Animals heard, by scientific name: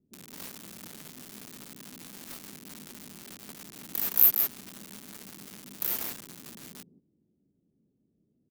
Isophya clara